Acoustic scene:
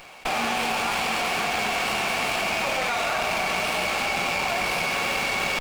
subway station